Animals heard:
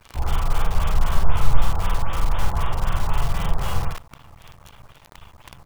American Robin, Wood Thrush